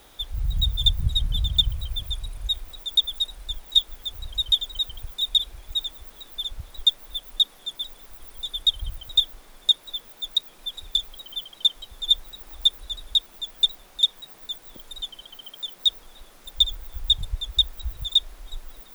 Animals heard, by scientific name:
Eugryllodes escalerae